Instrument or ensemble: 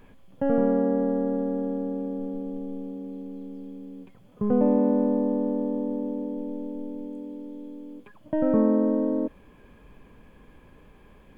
electric guitar